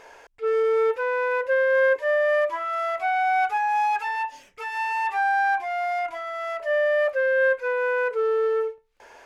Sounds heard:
wind instrument and woodwind instrument, musical instrument, music